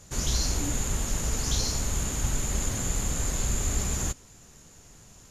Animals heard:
Cabanis's Wren